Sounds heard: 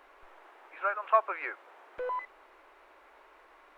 male speech and man speaking, speech, human voice